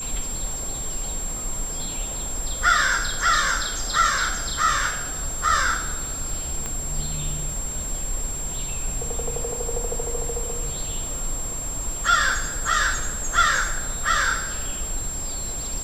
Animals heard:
American Crow, Black-and-white Warbler, Black-throated Blue Warbler, Ovenbird, Pileated Woodpecker, Red-eyed Vireo